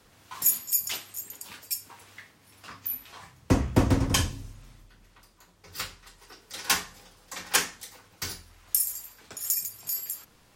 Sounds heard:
door open close, footsteps, keychain